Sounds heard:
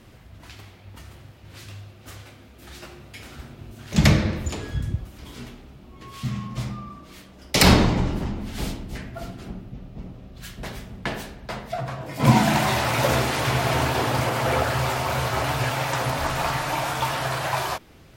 door open close, footsteps, toilet flushing